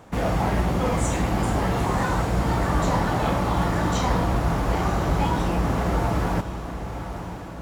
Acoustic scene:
subway station